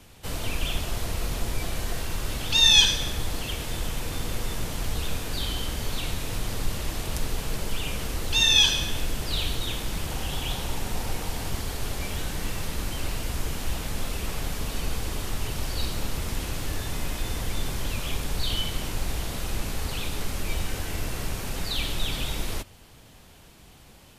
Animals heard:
Blue Jay, Blue-headed Vireo, Red-breasted Nuthatch, Red-eyed Vireo